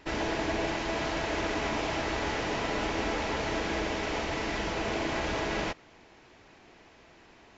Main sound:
fan